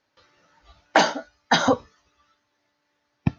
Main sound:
cough